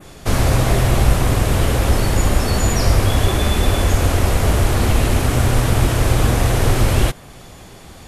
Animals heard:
Song Sparrow